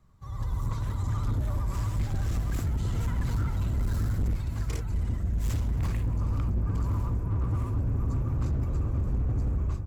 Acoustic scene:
car